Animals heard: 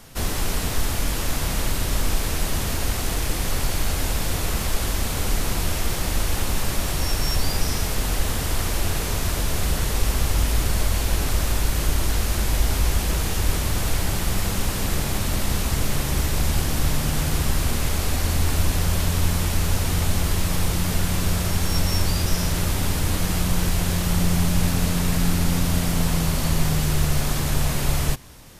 Black-throated Green Warbler